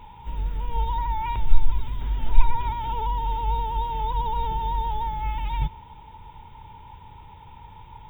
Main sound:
mosquito